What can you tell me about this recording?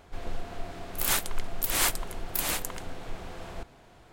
spray bottle spraying